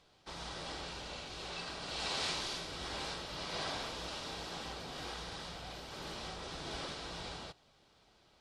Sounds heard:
ocean, boat and water vehicle, water, vehicle